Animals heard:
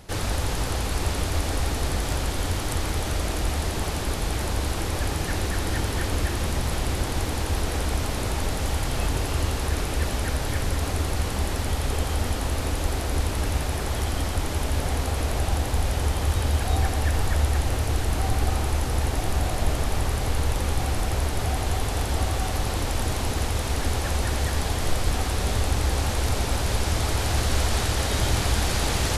American Robin